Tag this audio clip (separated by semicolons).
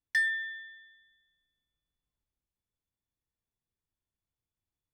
gamelan; hit; metal; metallic; metallophone; percussion; percussive